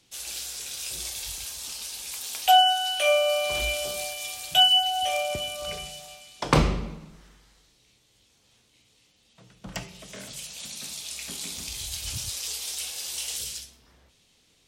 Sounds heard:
bell ringing, door open close, running water